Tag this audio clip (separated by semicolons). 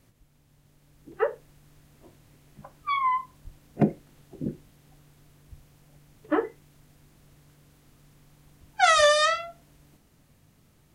Squeak; Door; Squeaking; Creak